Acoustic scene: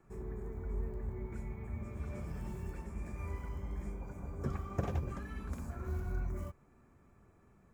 car